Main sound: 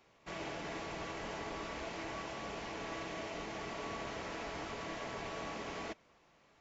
fan